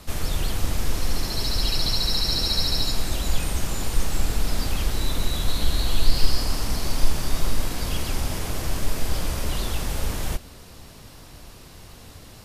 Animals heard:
Black-throated Blue Warbler, Blackburnian Warbler, Pine Warbler, Red-eyed Vireo